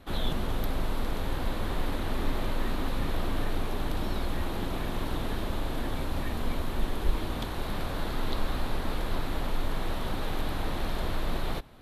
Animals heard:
Eurasian Skylark, Hawaii Amakihi